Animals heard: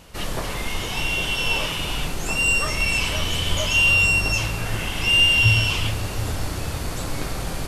Yellow-headed Caracara